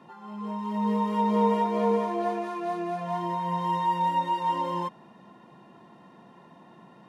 This loop has been created using program garageband 3 and the plug inof the Universal Sound Bank Sonic Box Boom using a Syntesizer from the list of instruments
atmospheric, synt